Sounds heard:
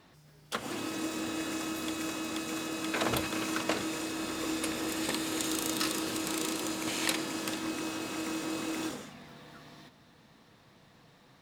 printer, mechanisms